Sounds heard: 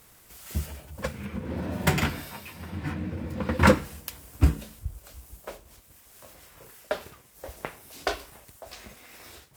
footsteps, wardrobe drawer open close